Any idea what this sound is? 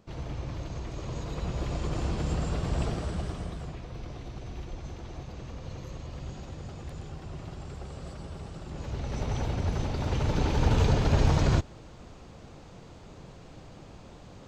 engine4 loop
Engine and mechanical sounds of a tank made into a loop.